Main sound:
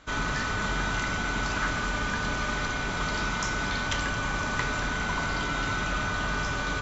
pump